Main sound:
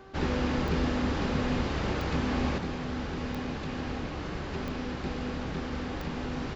slide rail